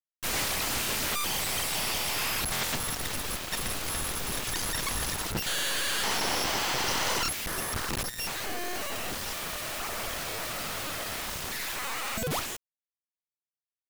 This one is kind of like screeching as well as bars, and of course, they have static sound included. More will be added soon when I make more!